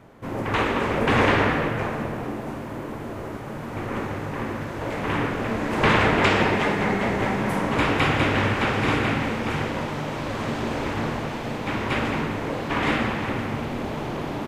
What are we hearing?
Wind in city 2
This is recording of wind in city. Recorded at silent evening with Tascam DR-05.